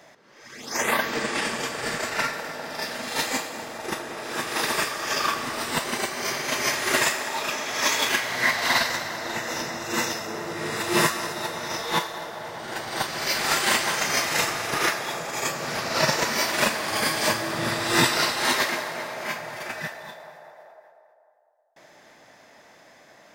I was testing some VSTis and VSTs and recorded these samples. Some Audition magic added.
More and more reverberation and delay both forward and backward.
echoes, horror, noise, reverberation